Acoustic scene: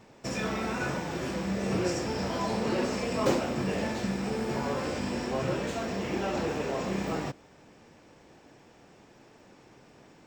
cafe